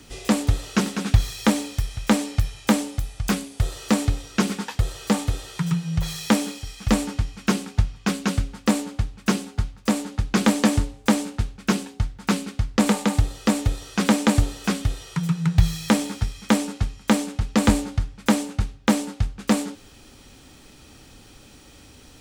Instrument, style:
drum kit, rock